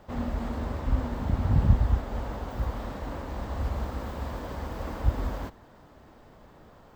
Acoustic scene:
residential area